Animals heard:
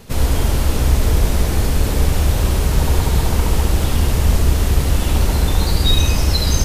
Downy Woodpecker, Winter Wren